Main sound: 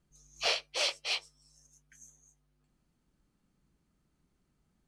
sniff